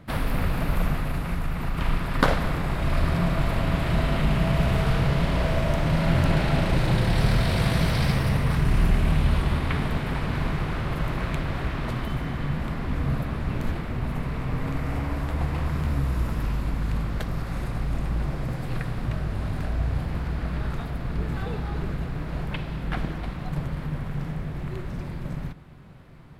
Content warning
Place de la Reunion,
normally a very lively place....
has been very quite...with some guy yelling out of the window.
My recordings is just after the daily applause for the people who help in these hard days of covid 19
n.b. this is a BINAURAL recording with my OKM soundman microphones placed inside my ears, so for headphone use only (for best results)